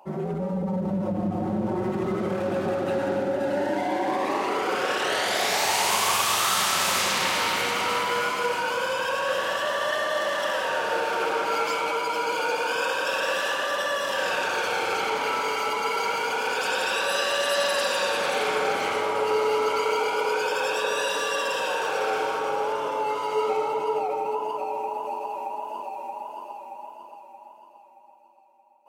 This was made with plate 140 reverbs, neve 1073 EQs, parallel processing a recording of a Triton being played into a Roland Space Echo.
uad, atmos, echo, scape, ambient, space